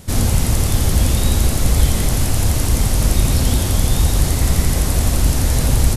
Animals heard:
Eastern Wood-Pewee